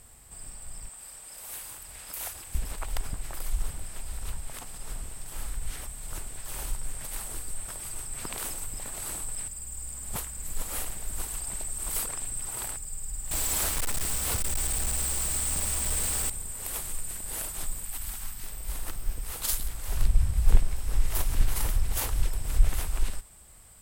FOOTSTEPS OF VARIOUS PACES THROUGH HIGH GRASS
Footsteps of various paces through tall grass on a windy summer day.